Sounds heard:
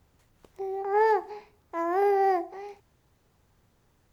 speech, human voice